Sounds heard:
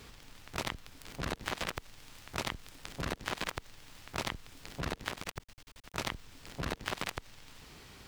crackle